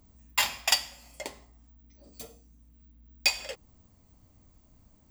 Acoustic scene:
kitchen